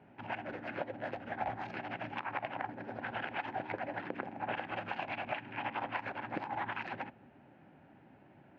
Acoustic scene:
restroom